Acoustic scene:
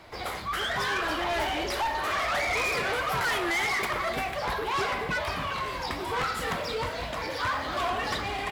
park